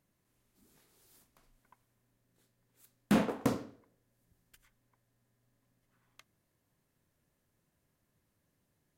So i took a book and dropped it on the wooden floor